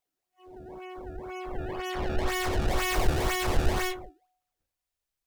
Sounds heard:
bowed string instrument, musical instrument, music